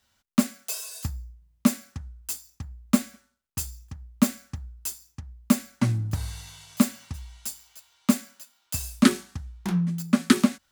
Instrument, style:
drum kit, rock